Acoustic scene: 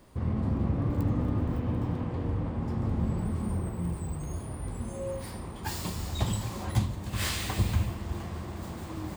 bus